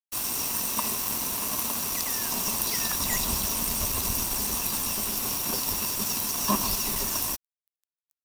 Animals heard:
African Emerald Cuckoo